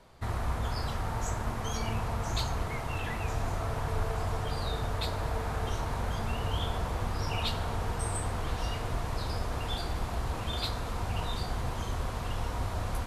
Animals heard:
Gray Catbird, Red-winged Blackbird